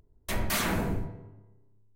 Door Open Heavy
Synthesized Door Sound.
shutting, sounddesign, effect, sound